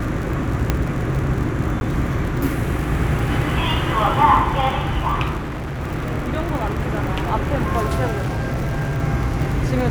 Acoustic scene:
subway